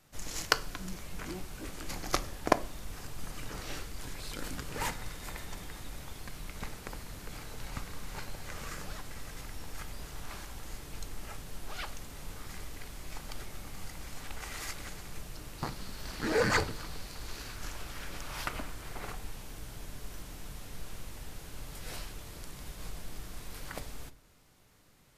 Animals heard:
Winter Wren